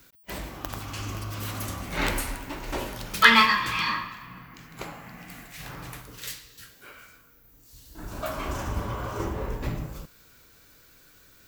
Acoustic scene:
elevator